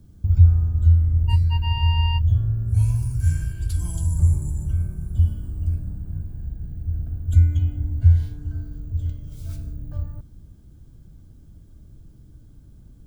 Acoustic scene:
car